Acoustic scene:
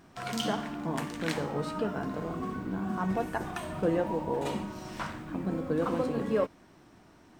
crowded indoor